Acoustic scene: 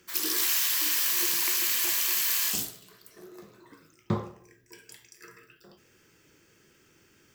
restroom